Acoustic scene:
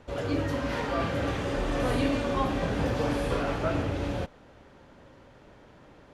cafe